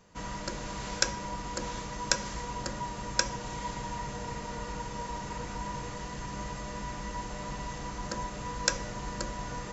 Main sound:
valve